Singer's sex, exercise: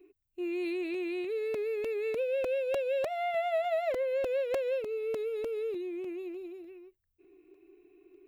female, arpeggios